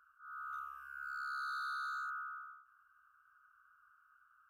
an electronic sweep sound
sci-fi, scan, electronic, sweep, scifi